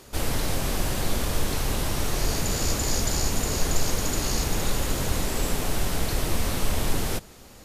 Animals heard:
Unknown